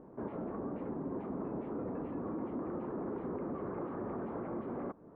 Marina in Kolding (Denmark) in wind
boats, denmark, flag, harbour, marina, poles, wind